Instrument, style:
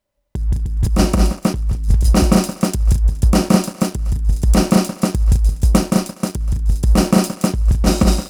drum kit, rock